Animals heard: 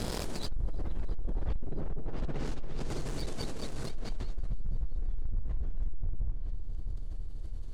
Hawaii Amakihi